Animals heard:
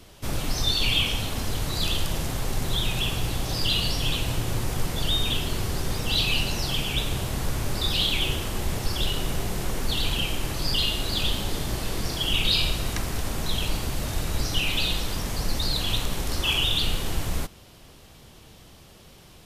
Chestnut-sided Warbler, Eastern Wood pewee, Red-eyed Vireo